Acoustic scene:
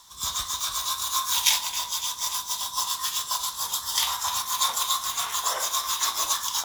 restroom